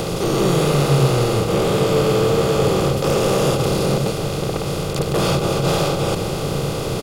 Male Screams
Own personal scream I did for my movie Rain Machine
It's magical to add secretly your own voice to an actor
agony, crazy, fall, falling, fear, pain, screak, scream, squeal, torment, yell